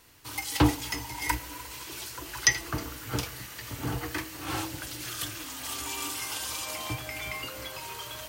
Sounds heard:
cutlery dishes, phone ringing, running water